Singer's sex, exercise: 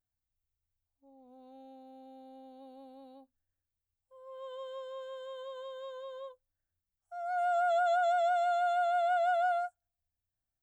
female, long tones